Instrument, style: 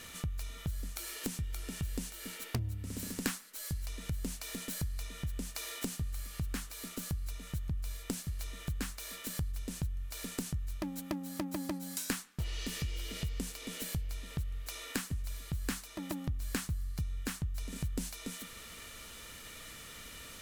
drum kit, afrocuban